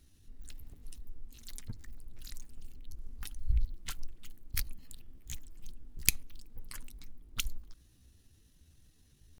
gentle hitting a spoon on a plate of wet food
a, food, gentle, hitting, plate, spoon, wet